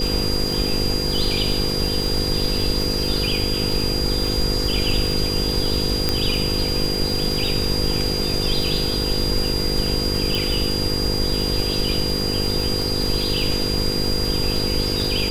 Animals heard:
Black-throated Blue Warbler, Red-eyed Vireo